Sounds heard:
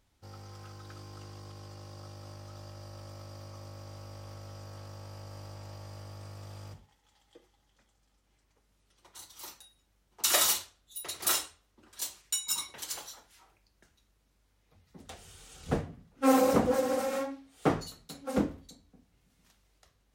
coffee machine, cutlery dishes